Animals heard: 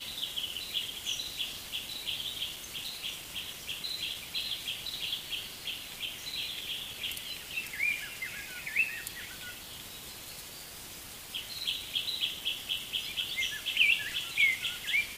Cape Robin-Chat, Gray Apalis